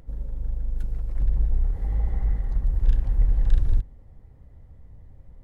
Interior car moving on cobblestones
Sound from the interior of a car moving on cobblestones
car, cobbletones, interior, moving